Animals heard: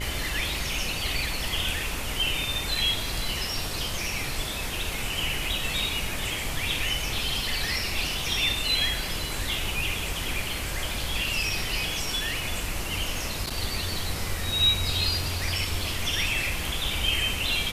American Robin, Hermit Thrush, Hermit Warbler